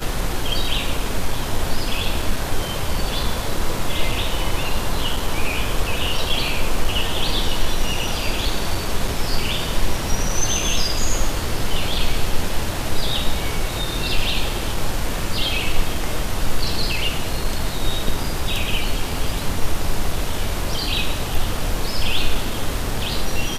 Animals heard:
Black-capped Chickadee, Black-throated Green Warbler, Hermit Thrush, Red-eyed Vireo, Scarlet Tanager